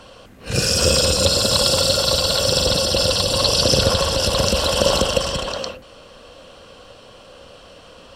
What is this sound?
growl beast
fear, growl